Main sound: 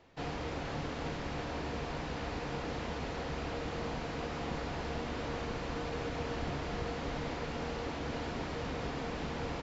fan